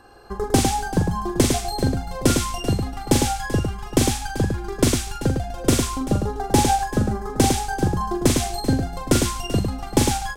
trance pulse 2 140bpm
using my last test to make a little song, should be able to loop
metal, music, techno